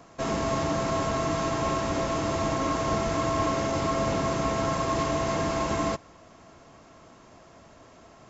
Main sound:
fan